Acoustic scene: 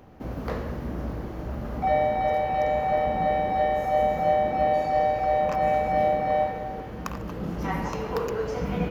subway station